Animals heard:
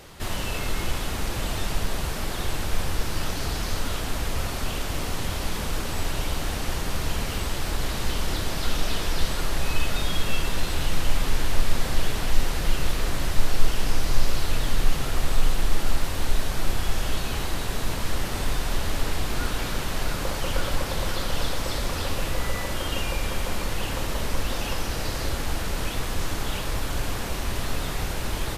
Hermit Thrush, Mourning Warbler, Ovenbird, Red-eyed Vireo, Yellow-bellied Sapsucker